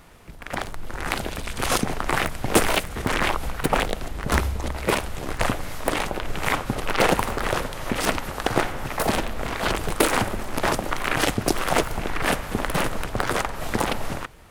Footsteps on the gravel in the tunnel
Tunel, Walking